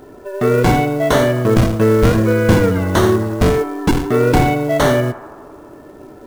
Nixuss Game - wait at the baja lake with the otter
(Wait at the lake with the otter) Yet another 'Chibi' song from Beepbox. I went for a mystical pond kind of sound that's kinda stupid and upbeat but eh... The presets were already there so I did what I could with them. I'm sure you'll find a use for it :)
loop, sparkly, beepbox, 8bit, music